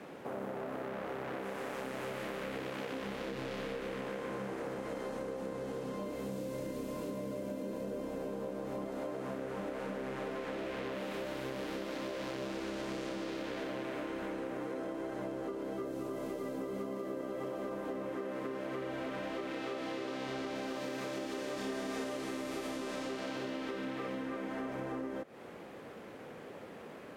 Space Ambient Voyage
Slow, yet powerful, wandering through the space
synth, sci-fi, laser, stars, effect, drone